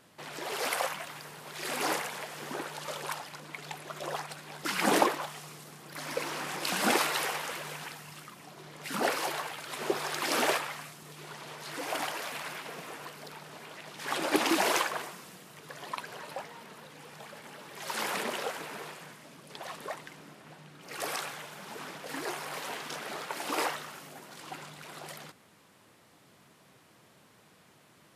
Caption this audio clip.
Waves on a gravel lakeshore - recorded at the Bodensee (Lake Constance)
Small regular waves falling on the gravel lakeshore of the Bodensee (Lake Constance), which is the largest lake in Germany. This lake is so large that - as you can hear - it has some 'real waves', which sound very relaxing :)
Recorded on an iPhone 7, Aug. 2017.